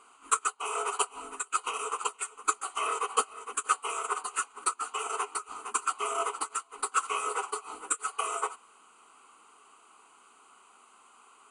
Guiro Rhythm Loop Remix
An instrument named Guiro on a Cuban rhythm mixed with different effect.
This sound come from a rhythm played by a percussionist (not a drum-machine pattern).
guiro, percussion, salsa